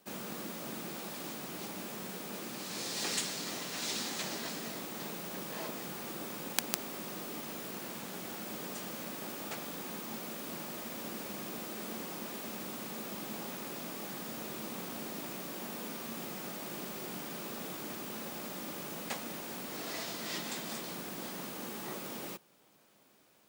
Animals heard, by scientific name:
Chorthippus eisentrauti